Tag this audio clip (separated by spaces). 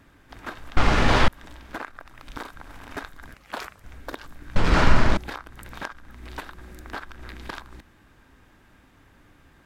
floor footsteps gravel walk